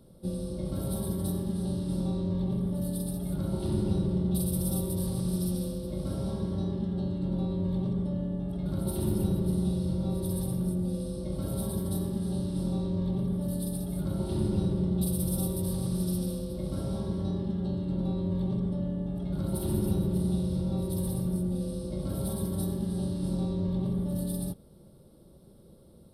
playsound aw czerwińska
Piece of sound production made by my student Anna Weronika Czerwińska. She paricipates in Ethnological Workshops. Anthropology of sound that I conduct in the Department of Ethnology and Cultural Ethnology at AMU in Poznań.
anthropology-of-sound, music, Pozna, synth, ambience